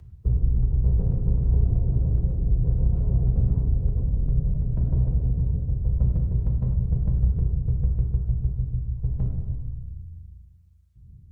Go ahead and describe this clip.
Fast deep bass drum roll